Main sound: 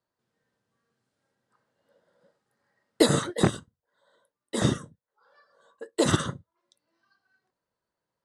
cough